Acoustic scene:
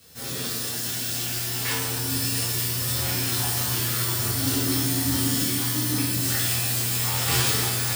kitchen